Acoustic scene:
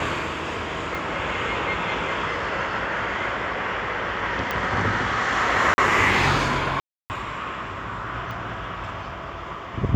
street